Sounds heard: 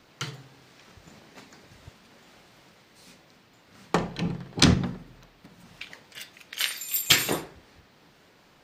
door open close, keychain